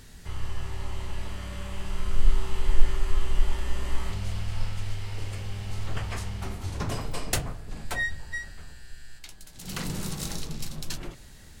Elevator OldApartmentBuilding
This is an old elevator in an old apartment building, with sliding cage doors.
apartment-building, elevator, rattle